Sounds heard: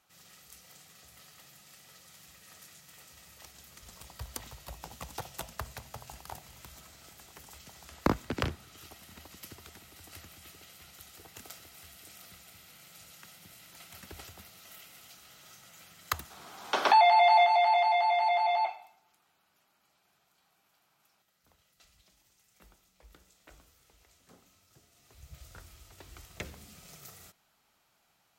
bell ringing, keyboard typing